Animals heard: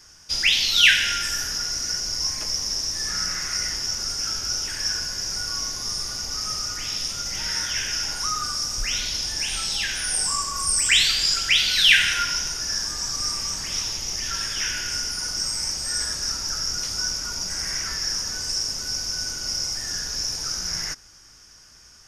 Collared Trogon, Dusky-throated Antshrike, Screaming Piha, Thrush-like Wren, White-throated Toucan